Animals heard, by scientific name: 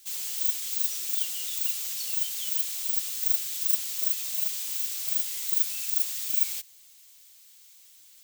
Platycleis albopunctata